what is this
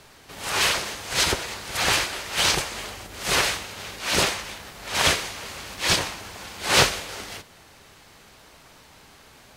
Cloth Rustle 2
Foley, Movement, Rustle